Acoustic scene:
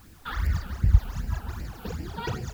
park